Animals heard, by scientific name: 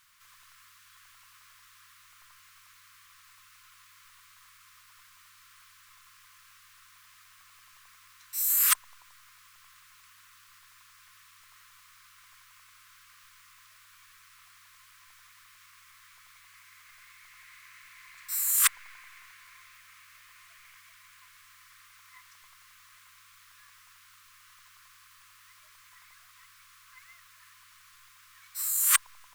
Poecilimon affinis